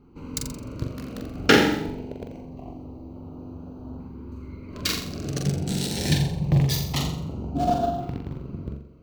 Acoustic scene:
elevator